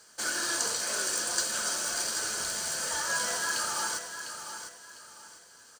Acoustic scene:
restaurant